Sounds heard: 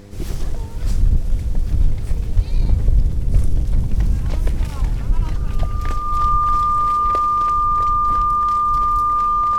livestock and farm animals and working animals, animal